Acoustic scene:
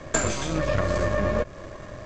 restaurant